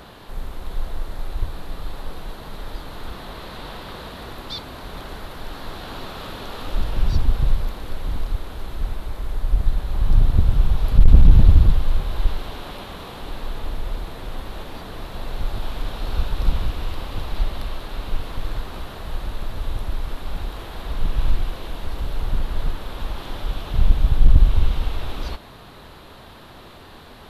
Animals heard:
Hawaii Amakihi